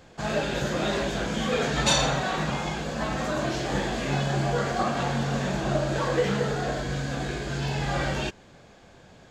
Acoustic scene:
crowded indoor